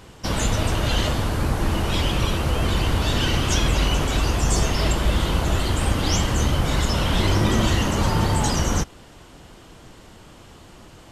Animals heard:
Crimson-fronted Parakeet, Rufous-capped Warbler